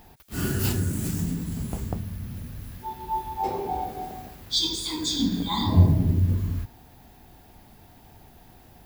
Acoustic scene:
elevator